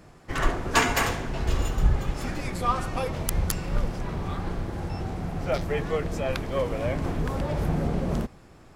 Woods Hole Ferry Dock, Sept 5 2010
Workers at the ferry dock, Woods Hole Steamship Authority, Massachusetts. Recorded using a Zoom H2.
dock, exhaust-pipe, Ferry, field-recording, ramp, steamship, winch, Woods-Hole